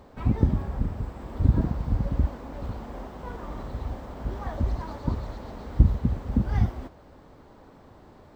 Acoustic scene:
residential area